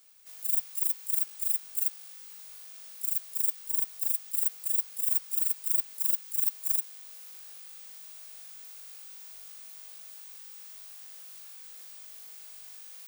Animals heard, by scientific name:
Broughtonia domogledi